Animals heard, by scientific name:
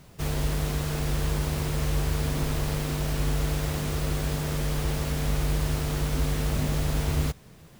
Chorthippus dichrous